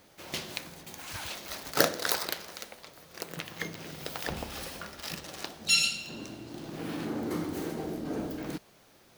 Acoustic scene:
elevator